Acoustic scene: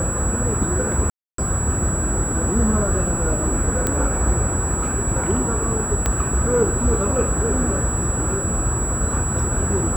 residential area